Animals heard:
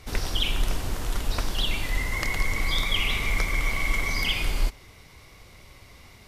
Pileated Woodpecker, Pine Warbler, Red-eyed Vireo